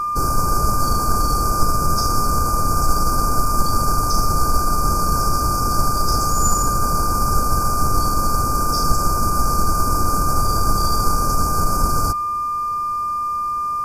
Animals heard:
Black-capped Chickadee, Black-throated Blue Warbler, Eastern Wood pewee, Ovenbird, Veery